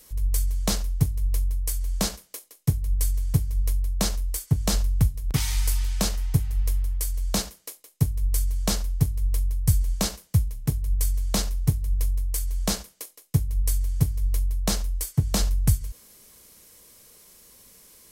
HH loop 90bpm
hip hop drum loop by Voodoom Prod created with Logic Pro
hiphop, beat, loop